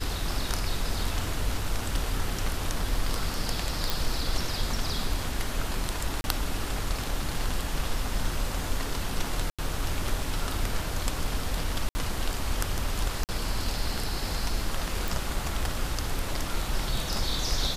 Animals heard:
Ovenbird, Pine Warbler